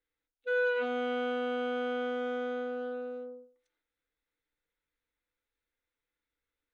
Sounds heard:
wind instrument and woodwind instrument, musical instrument, music